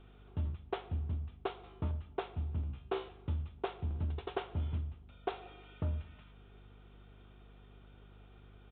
wax on wax off
165 bpm
fl studio and addictive drums vsti
beat, drum, bass, quantized, drums, jungle, breakbeat, drum-loop, groovy